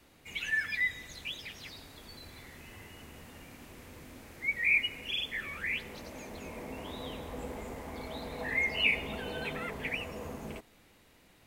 Early Bird after clock change - winter to summer 2017
First birds after clock change. Recorded in Kiel-Gaarden 2017